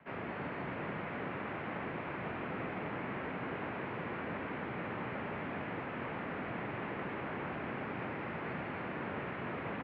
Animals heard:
Black-throated Green Warbler